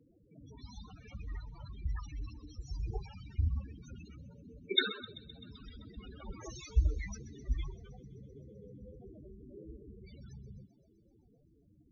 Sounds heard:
footsteps, light switch